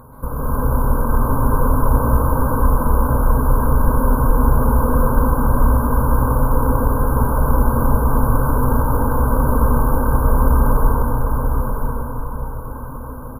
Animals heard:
Black-throated Green Warbler, Winter Wren